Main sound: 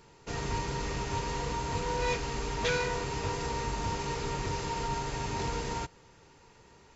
slide rail